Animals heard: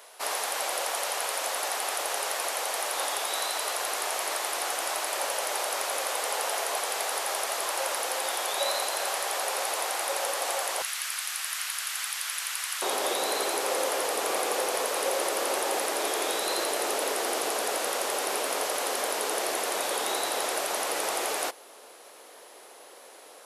Eastern Wood-Pewee